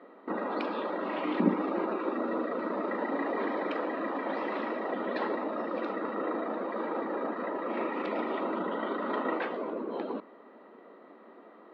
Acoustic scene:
residential area